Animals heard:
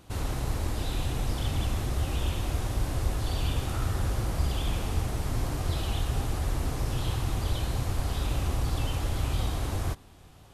American Crow, Red-eyed Vireo